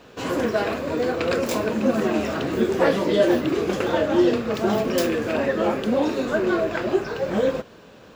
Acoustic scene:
park